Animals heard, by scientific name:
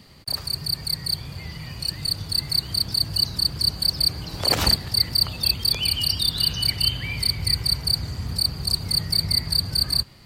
Gryllus campestris